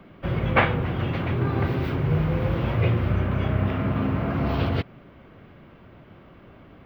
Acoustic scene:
bus